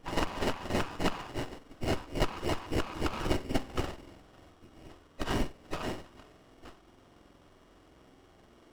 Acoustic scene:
kitchen